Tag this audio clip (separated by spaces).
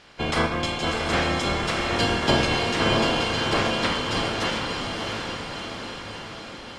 bebop sampled-instruments